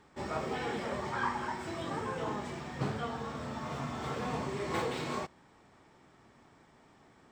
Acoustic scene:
cafe